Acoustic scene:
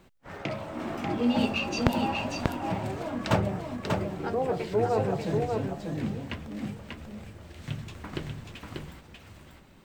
elevator